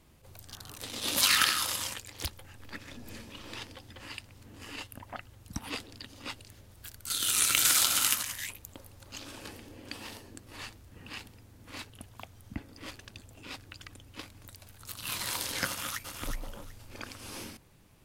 eating watermelon
watermelon, eating